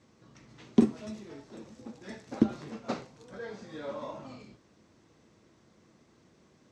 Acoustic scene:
restaurant